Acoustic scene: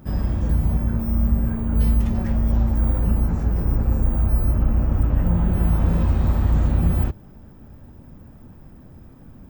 bus